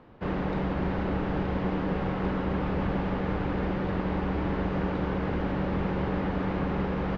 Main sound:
pump